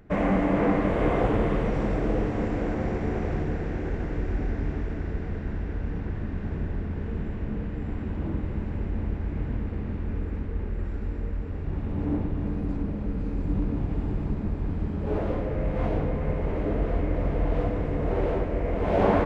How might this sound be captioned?
Dark Scape Temple